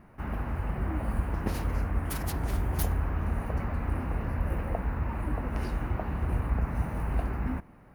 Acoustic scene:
residential area